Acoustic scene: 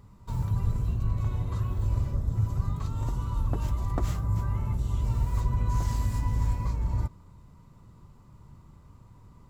car